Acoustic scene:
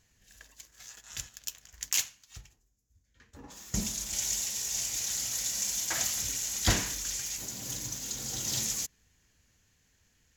kitchen